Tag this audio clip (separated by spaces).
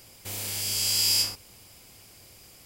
Closing Science-Fiction